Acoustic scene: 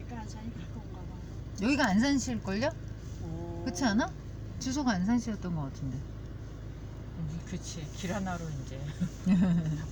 car